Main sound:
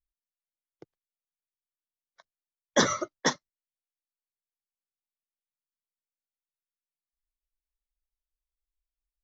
cough